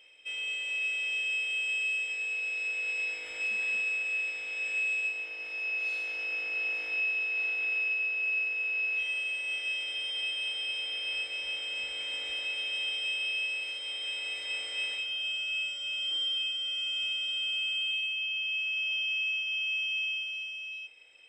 19.07.2010: about 20.00. In the Arsenal Gallery during the International Choreographic Performance Festival Serendypia. The awful sound from Gilad Ben Ari's performance. When he stood sounding when he was in the vertical position the sound were disappearing.
performance-festival, performance, squel, high-frequency, poland, field-recording, poznan